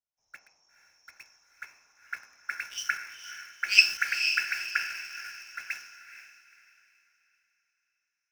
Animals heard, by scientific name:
Dendropsophus minutus, Leptodactylus podicipinus